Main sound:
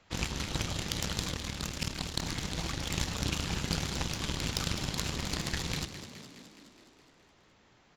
pump